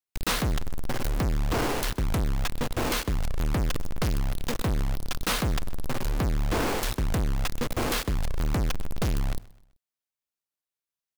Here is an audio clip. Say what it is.
96bpm fx A+B Pattern
cheap, rhythm, beat, PO-12, drum, percussion-loop, pocket, engineering, Monday, distortion, drums, loop, 96bpm, mxr, machine, teenage, operator, drum-loop